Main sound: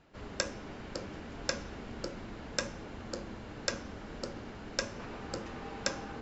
valve